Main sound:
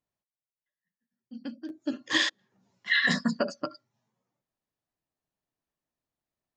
laughter